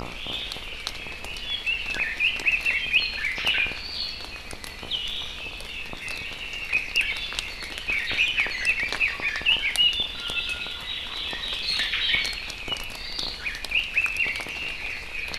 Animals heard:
Hawaii Amakihi, Iiwi, Omao, Red-billed Leiothrix